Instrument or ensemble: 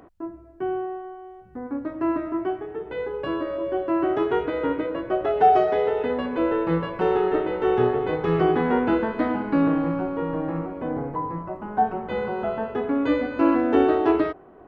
solo piano